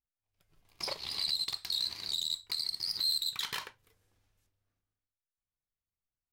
Shivering Sound 10 - Fork on metal
Really unpleasant noises in this pack.
They were made for a study about sounds that creates a shiver.
Not a "psychological" but a physical one.
Interior - Mono recording.
Tascam DAT DA-P1 recorder + AKG SE300B microphones - CK91 capsules (cardioid)